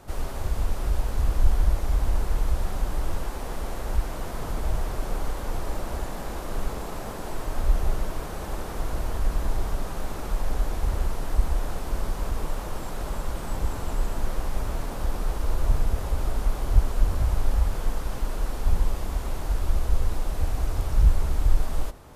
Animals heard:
Golden-crowned Kinglet